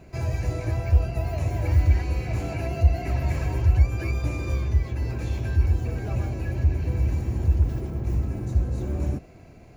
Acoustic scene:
car